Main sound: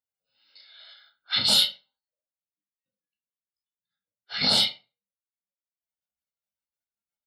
sneeze